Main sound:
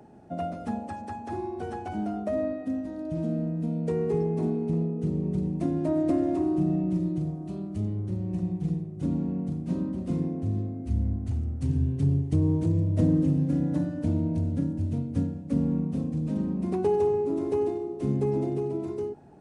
piano